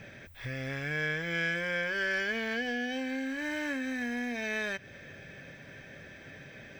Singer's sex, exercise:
male, scales